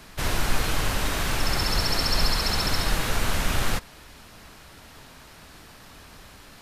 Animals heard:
Pine Warbler